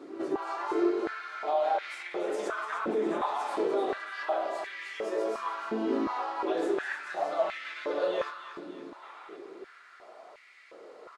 Prague, Staro Mesto, City Center part.8 - Country roads, bar Svejk
Old guy playing "Country roads" in bar Svejk/Schweik in city center of Prague, Czech Republic on 21th of December 2013. Recorded with Zoom H-1.
accordeon, ambience, ambient, atmosphere, bar, city, country, crowd, field-recording, live, music, people, prag, prague, praha, restourant, roads, schweik, svejk